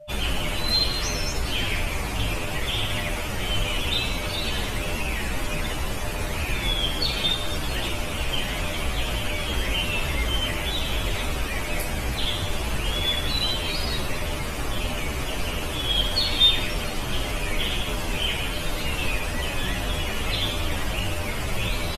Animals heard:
American Robin, Hermit Thrush